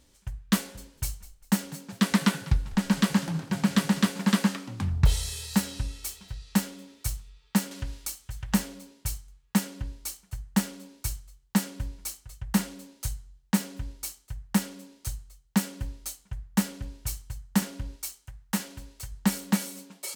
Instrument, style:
drum kit, rock